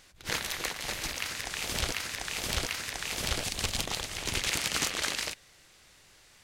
rustle.paper 4
recordings of various rustling sounds with a stereo Audio Technica 853A
paper, tear